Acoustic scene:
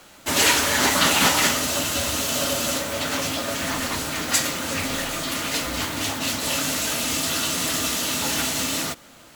restroom